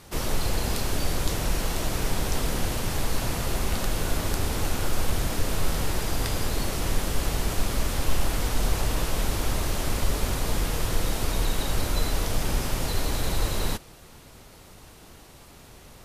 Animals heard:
Black-throated Green Warbler, Winter Wren